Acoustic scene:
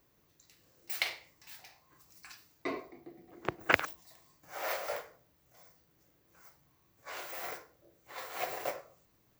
restroom